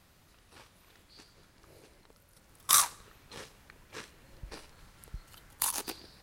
chip bite 2
biting a chip
bite, chew, chips, crunch, crunching, eat, eating, food, OWI